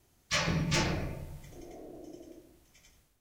Creepy Metal Door Bang
Mix of slowed down (reduced rate) heater sounds to create that monster banging on the door feel. Mixed in Audacity.
clang, fence, hit, horror, impact, iron, metal, strike, ting